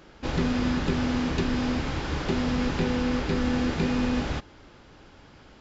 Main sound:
slide rail